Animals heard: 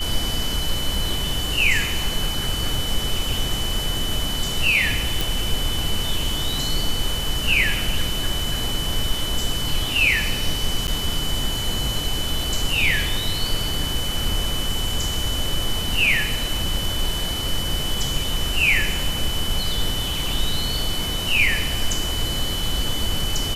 Black-capped Chickadee, Black-throated Blue Warbler, Eastern Wood pewee, Veery, Winter Wren